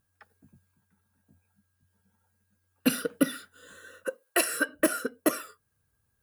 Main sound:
cough